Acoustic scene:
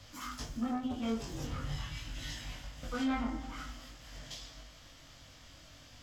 elevator